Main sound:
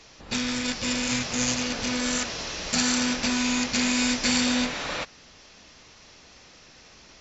slide rail